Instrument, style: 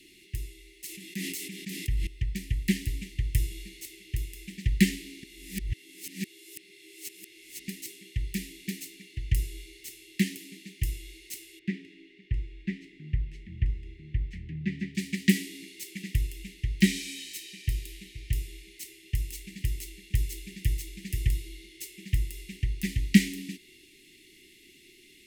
drum kit, jazz